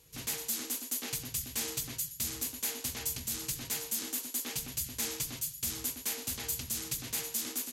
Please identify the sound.
Stereo DnB (1)
Made with Yamaha MOTIF classic, mixed with Waves Platinum in ACID Pro7.0.
140BPM msec conversion = 107.14,214.29,321.43,428.57,857.14,9.333,2.333,0.583